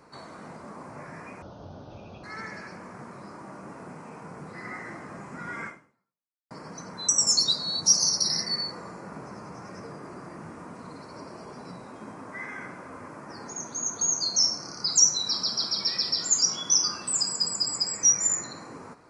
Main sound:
bird chirp